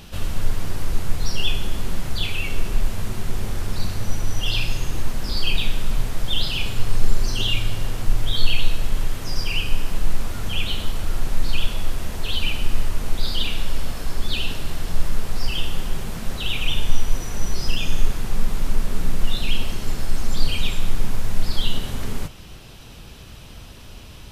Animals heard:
American Crow, Black-throated Green Warbler, Blackburnian Warbler, Dark-eyed Junco, Red-eyed Vireo